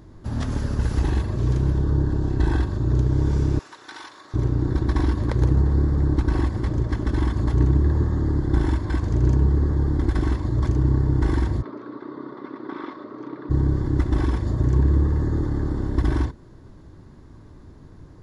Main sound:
car